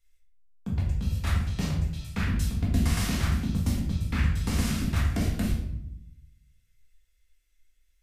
sample sund song loops